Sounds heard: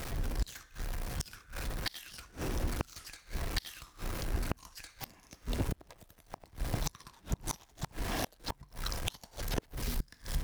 chewing and mastication